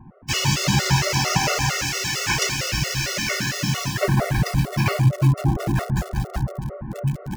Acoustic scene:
restroom